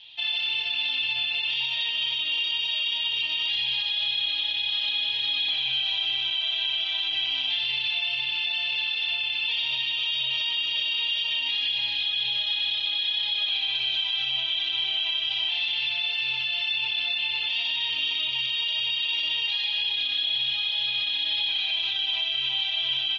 Kazoo synth loop 006 wet 120 bpm version 3
synth, bpm, kazoo, 120bpm, loop, 120, synthetyzer